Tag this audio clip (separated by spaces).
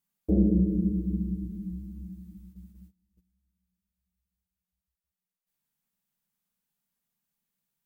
image-to-sound drum Reason processed dare-26 tom tom-drum